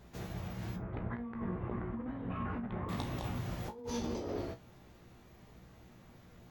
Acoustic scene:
elevator